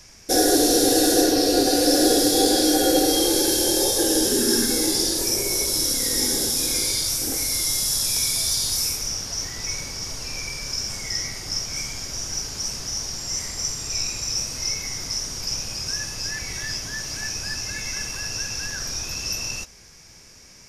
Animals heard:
Amazonian Grosbeak, Hauxwell's Thrush, Plain-winged Antshrike, unidentified bird